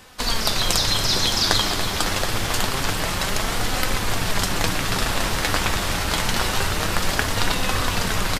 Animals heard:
Blue Jay, Common Raven, Ovenbird